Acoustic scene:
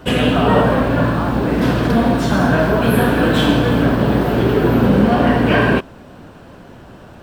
subway station